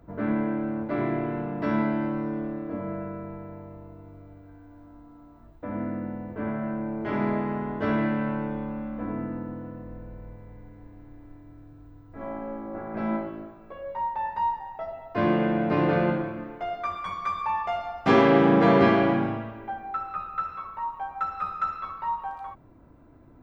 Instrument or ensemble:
solo piano